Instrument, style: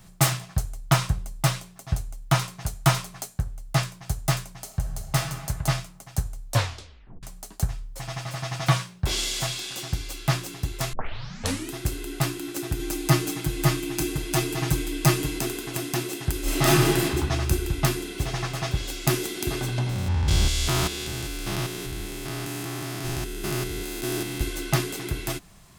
drum kit, dance